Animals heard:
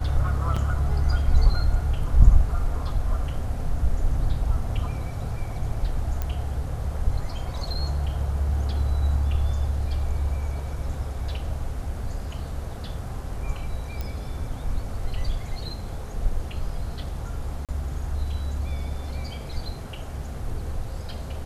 Black-capped Chickadee, Canada Goose, Rusty Blackbird, Tufted Titmouse